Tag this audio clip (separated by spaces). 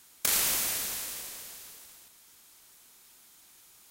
convolution reverb ir impulse response